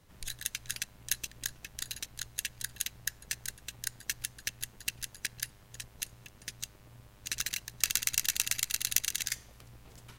Me shaking a pedometer (human stride counting device) at different rates. Separate and splice as needed for all those gripping hollywood action scenes in which the hero or villain has a step counter on.